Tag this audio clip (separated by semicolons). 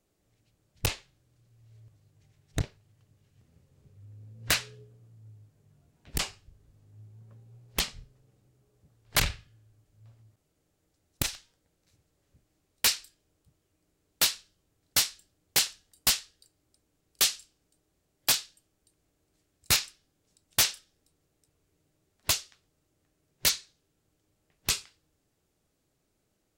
slap; mug; hurt; belt; whip; flogging; flog; beating; punch; beat; fight; attack